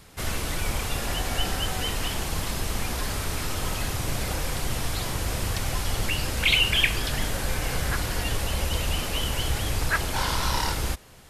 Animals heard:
Common Bulbul